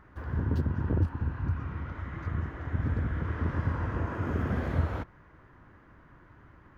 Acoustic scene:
street